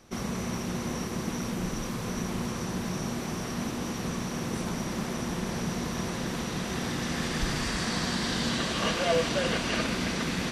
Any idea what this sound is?
police chopper9 gone5 radio
Police helicopter and a dozen cop cars, including a K-9 unit searching the hood, recorded with DS-40 and edited in Wavosaur. Police cruiser passes by my balcony with his window open and police radio up loud as dispatch responds.